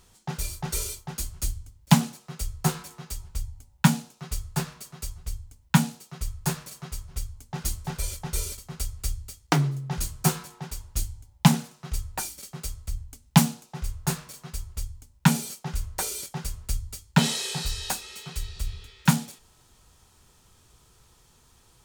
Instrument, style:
drum kit, middleeastern